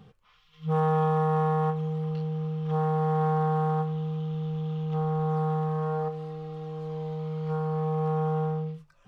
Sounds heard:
wind instrument and woodwind instrument, musical instrument, music